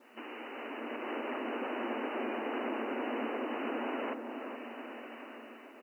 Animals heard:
Hermit Thrush